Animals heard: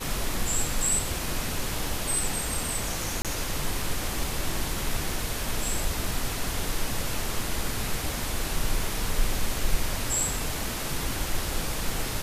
Golden-crowned Kinglet, Red-breasted Nuthatch